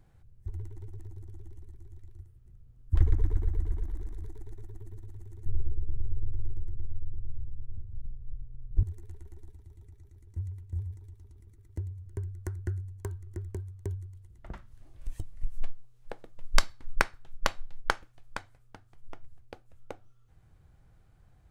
Ruler Boing
A dry cartoon boing. Created using a large heavy ruler and a desk, several articulations.
Recorded in mono using a single Rode Oktava through a Focurite interface direct into PT10.